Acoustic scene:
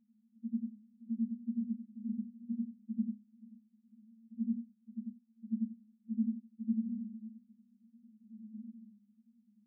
kitchen